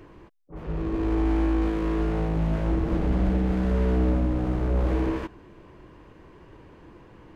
Hi! This is my first upload. This is a recording on a BBb Tuba of an A natural (below staff), a low B natural (also below), and an F natural (below again).
Edited for ominous-ness with EXPStudio AudioEditor and CyberLink WaveEditor. Mostly an experiment in those suites.
Sorry for low quality/wrong pitches!
not-good, stupid, scary, ominous, fog-horn, alien, war-of-the-worlds, tripod, monster, foghorn, horn, roar, mech, tri-pod, tuba, fail